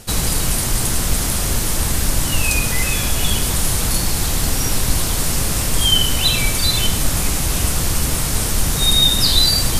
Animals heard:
Hermit Thrush